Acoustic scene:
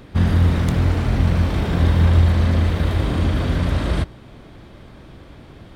street